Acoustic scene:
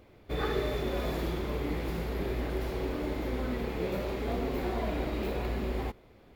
subway station